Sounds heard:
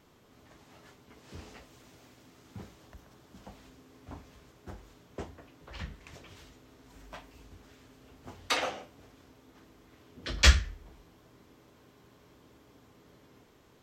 door open close, footsteps